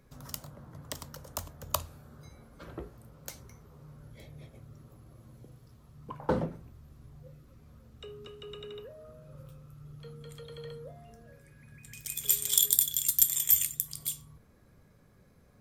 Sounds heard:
keyboard typing, keychain, phone ringing